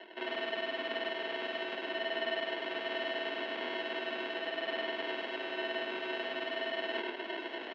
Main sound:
fan